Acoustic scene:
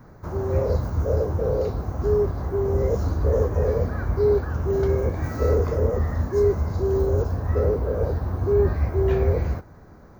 park